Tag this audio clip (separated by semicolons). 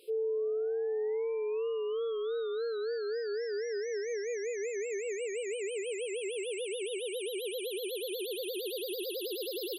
multisample; mono; ufo